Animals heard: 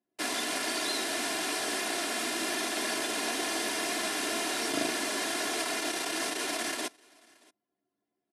Hawaii Amakihi